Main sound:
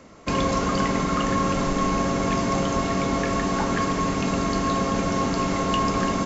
pump